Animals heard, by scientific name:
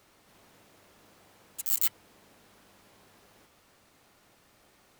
Incertana incerta